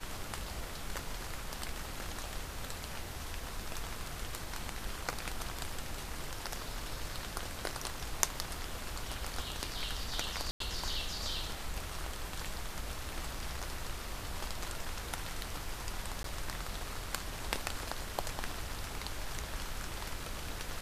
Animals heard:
Ovenbird